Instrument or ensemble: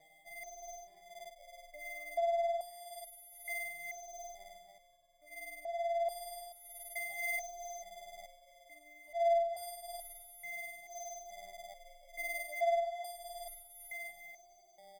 wine glasses